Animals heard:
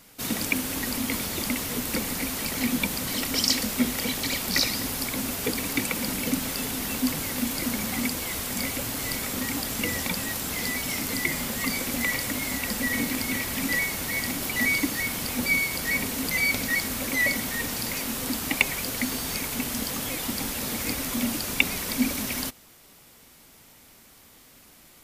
African Gray Hornbill